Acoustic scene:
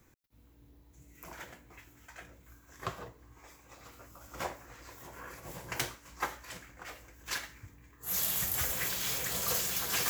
kitchen